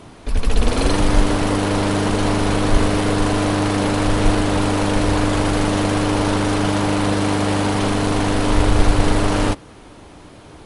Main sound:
lawn mower